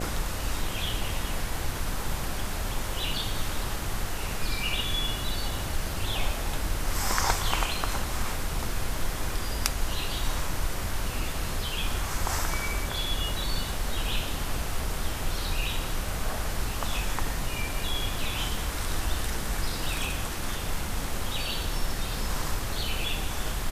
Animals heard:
Hermit Thrush, Red-eyed Vireo